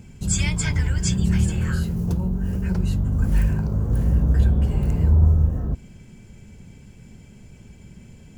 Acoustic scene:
car